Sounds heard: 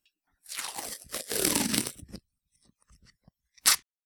packing tape and duct tape, domestic sounds and home sounds